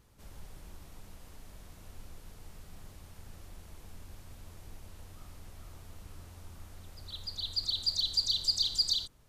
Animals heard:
Ovenbird